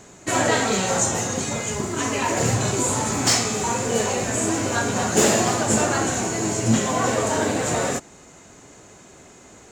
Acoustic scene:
cafe